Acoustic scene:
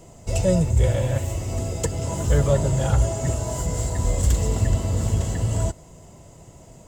car